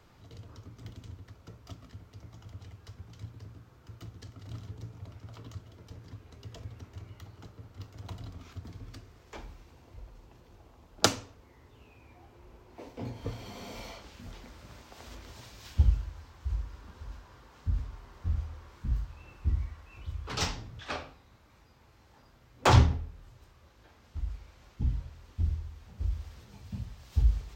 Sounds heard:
door open close, footsteps, keyboard typing, light switch